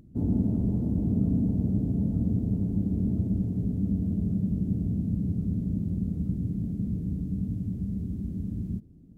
piano sfx
Pressed sustain pedal and played on piano's strings inside of it.
Might be used as a horror sound.